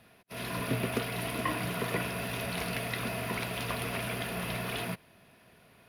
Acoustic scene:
restroom